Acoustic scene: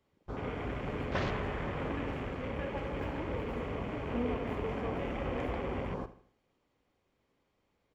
subway station